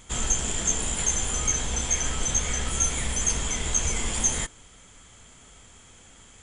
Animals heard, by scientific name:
Adenomera diptyx